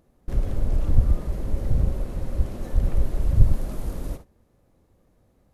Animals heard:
Canada Goose